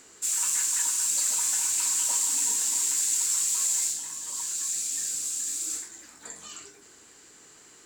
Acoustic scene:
restroom